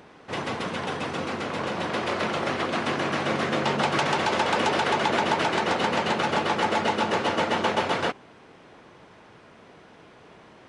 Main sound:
jackhammer